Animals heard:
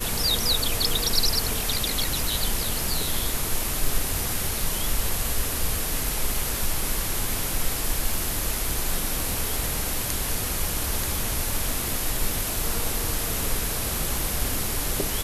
Eurasian Skylark